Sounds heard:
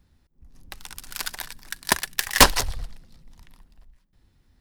wood